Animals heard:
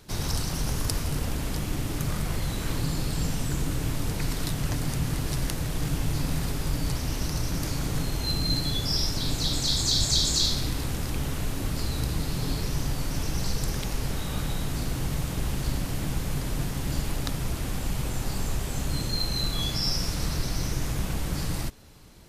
Black-throated Blue Warbler, Black-throated Green Warbler, Blackburnian Warbler, Ovenbird